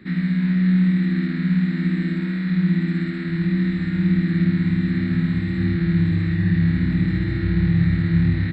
drone-bell-ambience-glitchy
Glitchy drone ambience with layered bells.
ambient, atmospheric, background, meditation, noise, soundscape, spiritual